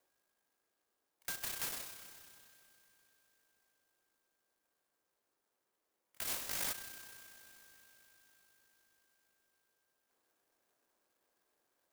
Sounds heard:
bicycle, vehicle